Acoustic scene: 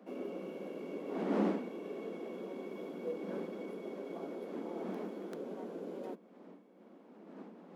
subway